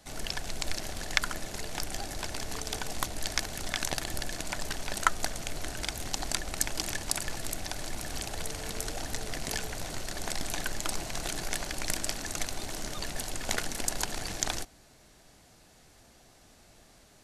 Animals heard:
Hawaiian Petrel